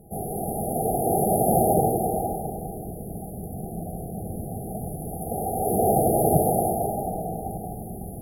Son de la mer Méditerranée. Son enregistré avec un ZOOM H4N Pro et une bonnette Rycote Mini Wind Screen.
Sound of a Mediterranean Sea. Sound recorded with a ZOOM H4N Pro and a Rycote Mini Wind Screen.
seaside, beach, water, mediterranean, waves, south-of-france, wave, sea